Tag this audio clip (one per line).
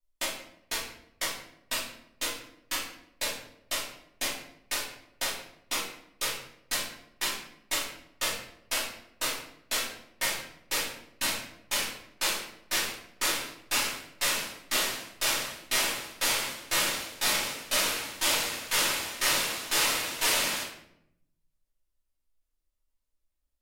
drums
Dub
electro
hihat
open
house
hi-hat
closed
drum
hihats
4x4-Records
Dubstep
minimal
hi
hats
hat
hi-hats